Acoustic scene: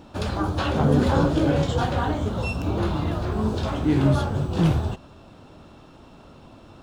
crowded indoor